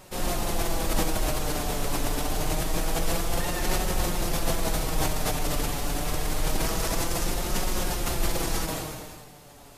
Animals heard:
Blue Jay